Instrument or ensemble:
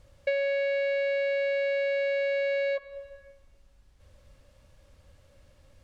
accordion